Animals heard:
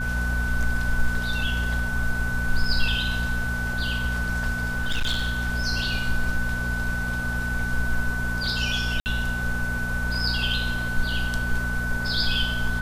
Red-eyed Vireo